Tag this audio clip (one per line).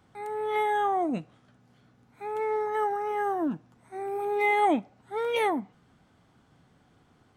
cat
animal